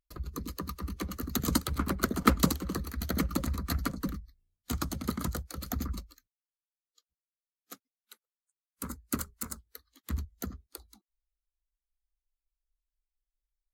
Typing (HP laptop)
Me typing on the keyboard of this very laptop from which I am uploading this sound. Recorded with HQ Recorder for the iPhone.
typing, keys, office, computer, tech, messaging, key, text, keyboard, pc, Lenovo, technology, message